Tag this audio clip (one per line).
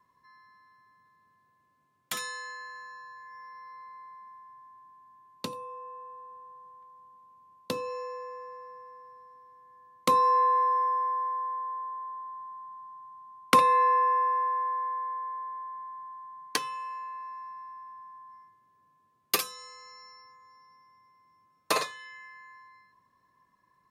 Armour
Blacksmith
Blade
Chopping
Cut
Cutlery
Ding
Draw
Drop
Fantasy
Fight
Floor
Hit
Kitchen
Knife
Knight
Knives
Medieval
Metal
Rip
Scrape
Sharpen
Sharpening
Slash
Stab
Sword
Swords
Swordsman
Twang
Weapon